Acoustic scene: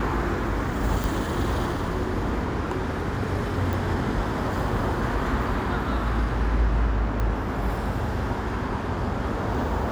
street